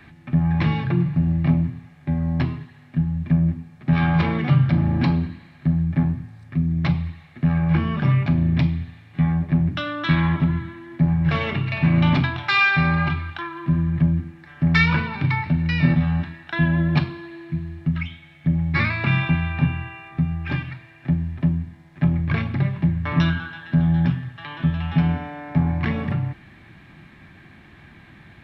Blues Loop
A basic hard hitting loop.